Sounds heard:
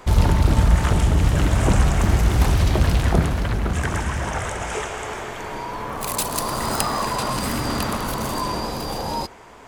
wind